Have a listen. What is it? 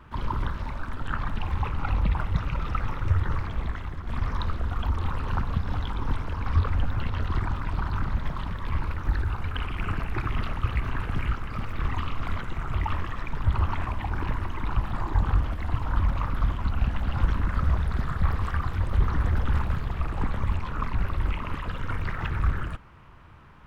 08 Stream, Dense Liquid, Trickling, Flowing, Underwater, Dive Deep 2 Freebie
ambience, deep, diver, ocean, pool, scuba, sea, underwater, water